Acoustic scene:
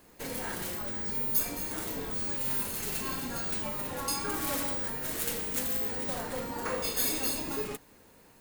cafe